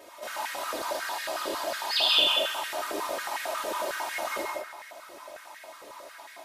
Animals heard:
Blue-headed Vireo, Ovenbird, White-breasted Nuthatch